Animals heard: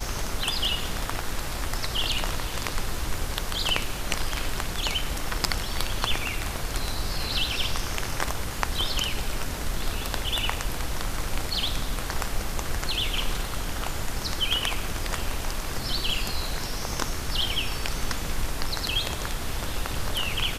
Black-throated Blue Warbler, Black-throated Green Warbler, Red-eyed Vireo